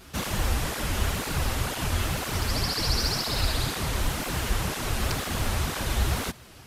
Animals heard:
Pine Warbler